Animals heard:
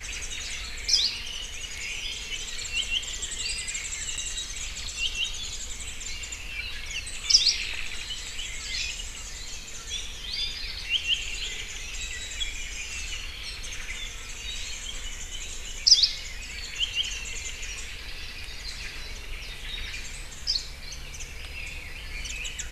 Apapane, Hawaii Akepa, Hawaii Creeper, Omao, Red-billed Leiothrix, Warbling White-eye